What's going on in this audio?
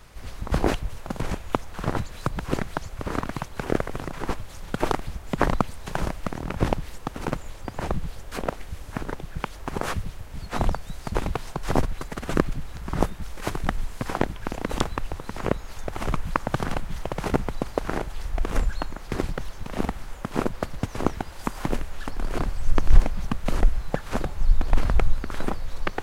long walk on the snow
Recordered on zoom h1n man is walking on the snow road in freezing day
freezing, man, snow, walking